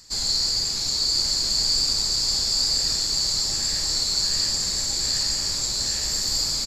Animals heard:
unidentified bird